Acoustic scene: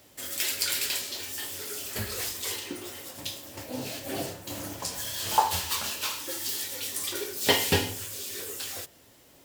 restroom